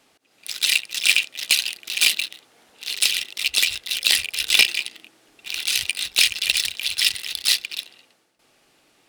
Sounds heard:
rattle